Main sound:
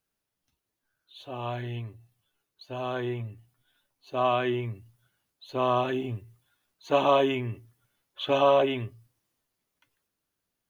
sigh